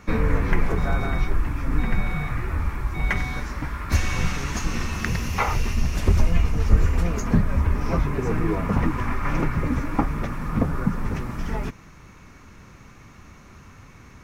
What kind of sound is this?
Recorded on bus 70 at Király street, Budapest.